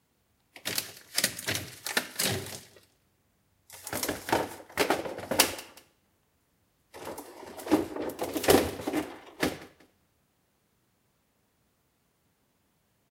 Various sounds with a fridge and a freezer.